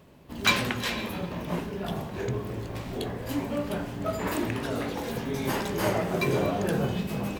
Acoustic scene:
crowded indoor